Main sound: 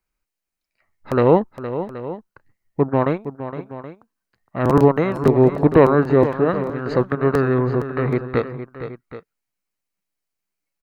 cough